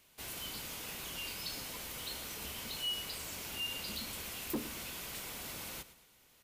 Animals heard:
Chinspot Batis